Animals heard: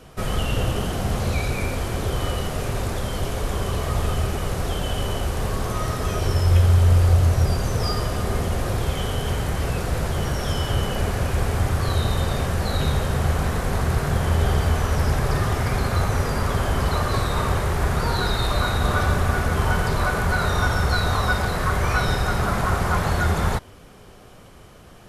Baltimore Oriole, Canada Goose, Red-winged Blackbird